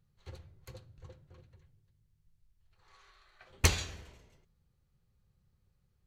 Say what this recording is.
stove open close
open and close a stove
kitchen, stove, open, close